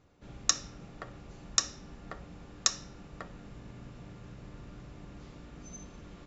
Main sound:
valve